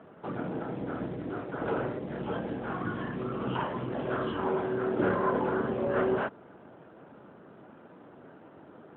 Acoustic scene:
elevator